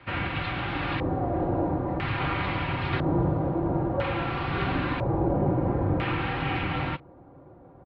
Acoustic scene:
subway station